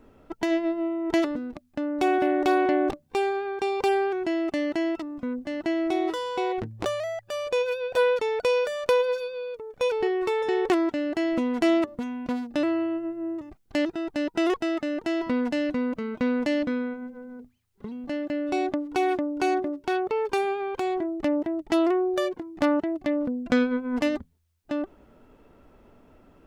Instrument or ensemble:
acoustic guitar